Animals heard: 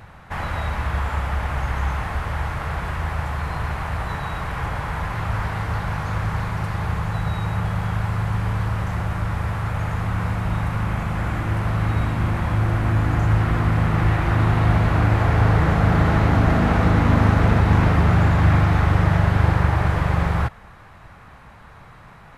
Black-capped Chickadee, Northern Cardinal